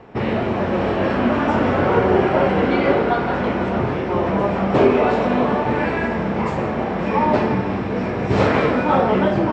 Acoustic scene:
cafe